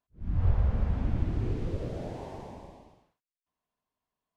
jobromedia-bullet-speedup-finnished
This is an effect when you go out of slow motion mode in games like Max Payne, and movies like the Matrix.
matrix, game, slow-motion, up